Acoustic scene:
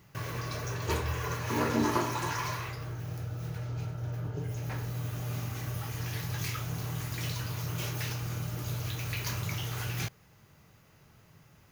restroom